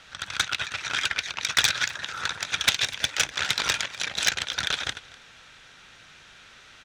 Falling Sticks
Sticks falling to the ground.
falling, lumber, sticks, wood